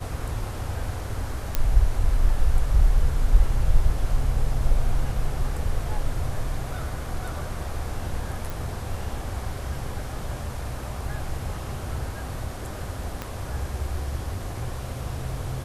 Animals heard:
American Crow, Canada Goose